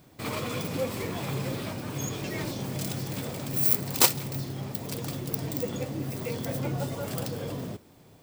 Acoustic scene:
crowded indoor